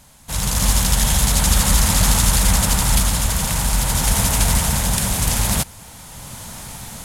This is the recording field watering sprinklers.
Recorded with Sound Devices 302 + 2x Primo EM172 Omnidirectional mics.
field, field-recording, sprinkler, water, watering